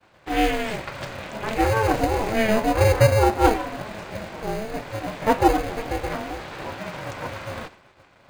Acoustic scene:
crowded indoor